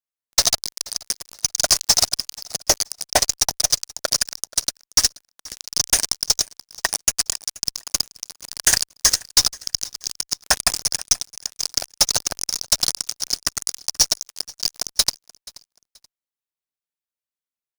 014 - Sisor switch keyboard.L
Sound of a cougar scissor switch keyboard.
computer, keyboard, keystroke, laptop, mouse, noise, office, pc, scissor, switch, tone, type, typing